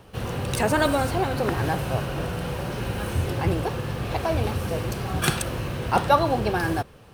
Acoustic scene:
restaurant